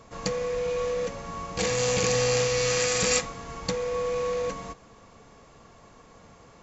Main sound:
slide rail